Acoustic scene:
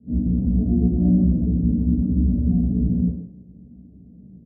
restaurant